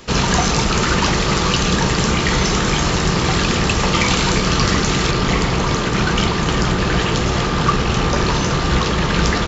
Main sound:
pump